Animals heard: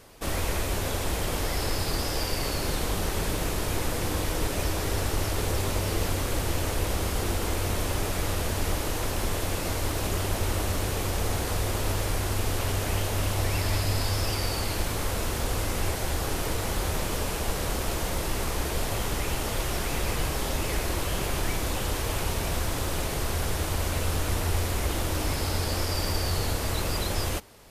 American Robin, Hermit Warbler, Orange-crowned Warbler